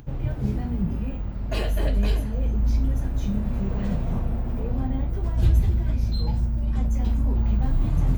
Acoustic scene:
bus